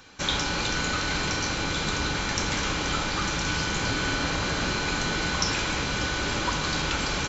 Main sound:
pump